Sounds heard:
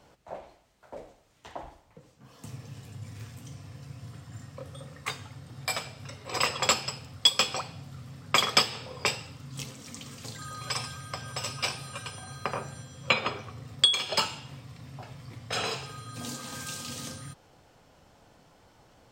cutlery dishes, footsteps, phone ringing, running water